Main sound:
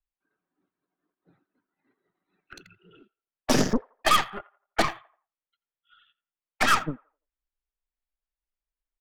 cough